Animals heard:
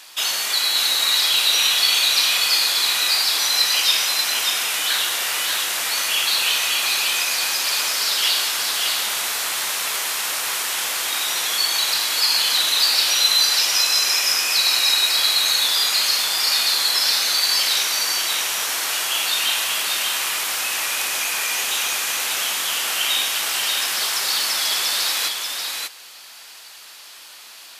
Black-and-white Warbler, Eastern Wood pewee, Ovenbird, Red-breasted Nuthatch, Red-eyed Vireo, Tufted Titmouse, Winter Wren